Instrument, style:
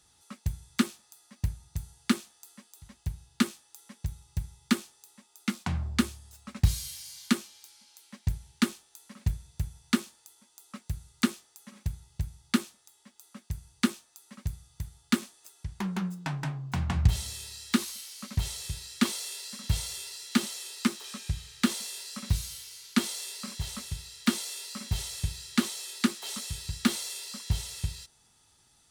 drum kit, funk